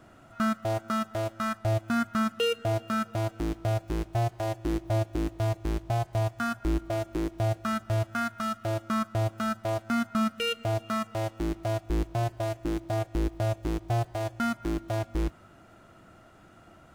The Forge Bass Line (4/4 120bpm)
This is a bass line from a recent song I made. It is loopable at 4/4 120bpm and follows a strict quantization.